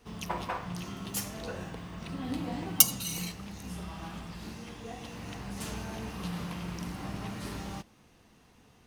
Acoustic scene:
restaurant